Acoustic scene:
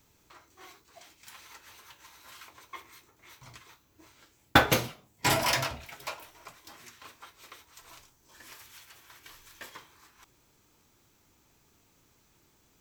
kitchen